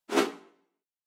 Edited white noise (EQ, attack, release, reverb) to reflect the sound of a sword cutting air. This is one of three alternating sounds. Recorded with a Sony PCM M-10 for the Global Game Jam 2015.